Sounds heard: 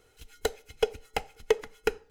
dishes and pots and pans, domestic sounds and home sounds